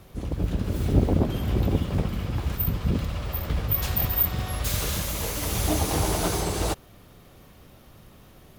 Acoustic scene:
street